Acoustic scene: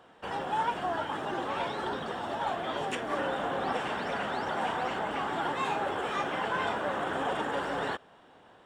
park